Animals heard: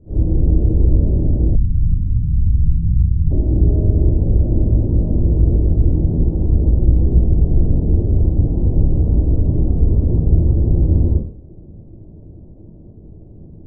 Black-capped Chickadee